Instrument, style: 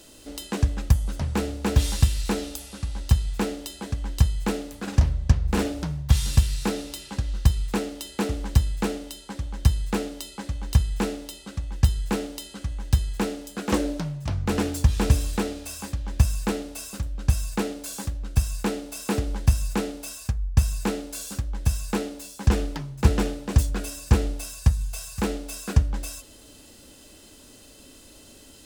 drum kit, jazz